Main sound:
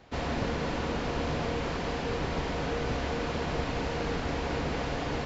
fan